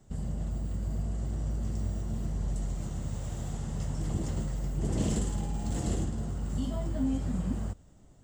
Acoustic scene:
bus